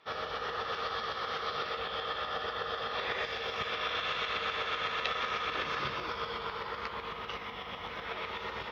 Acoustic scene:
residential area